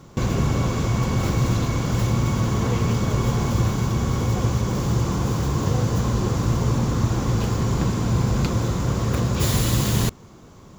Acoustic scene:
subway